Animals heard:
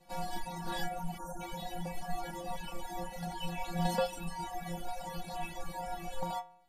Black-throated Blue Warbler, Red-eyed Vireo